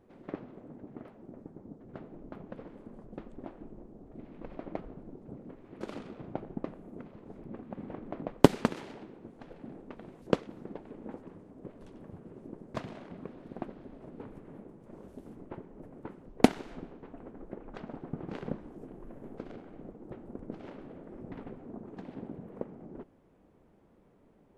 Close and distant fireworks at new years.
crackle, new-years, bang, pop, fireworks, rockets, close, stereo, distant